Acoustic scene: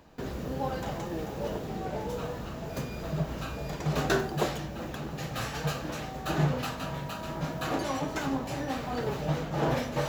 restaurant